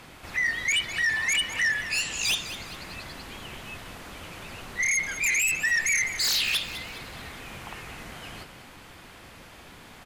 CW Thrush22May12
I've labelled this as a thrush, but I'm no ornithologist. I recorded it outside my house in Northumberland, England at 03:30am on 22nd May 2012, using an Olympus WS-560M digital recorder. You can hear a stream running faintly in the background and the odd pheasant call from across the valley.
Bird-song, Countryside, Dawn, Field-recording, Nature, Thrush